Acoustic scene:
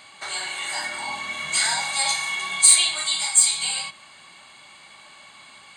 subway